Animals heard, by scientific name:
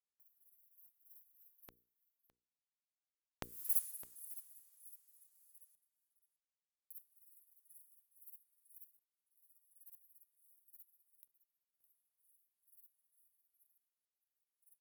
Pholidoptera griseoaptera